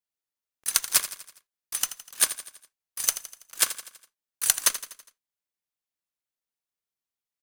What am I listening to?
Gun Cocking Sound
A sound that I recorded from a friend's replica M14 SOCOM rifle. Sounds pretty real!
rifle, reload, pistol, metal, load, ammo, gun, pump, shot, shotgun, ammunition, cock